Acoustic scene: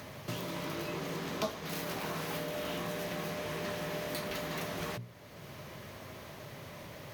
kitchen